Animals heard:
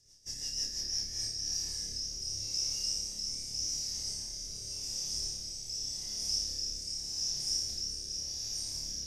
Buff-throated Woodcreeper, Great Tinamou, Hauxwell's Thrush, Plain-winged Antshrike